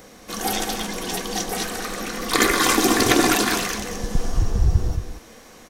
Content warning
this is a short clip of me peeing